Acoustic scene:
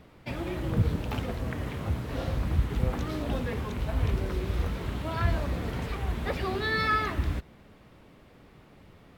residential area